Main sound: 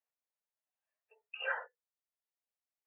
sneeze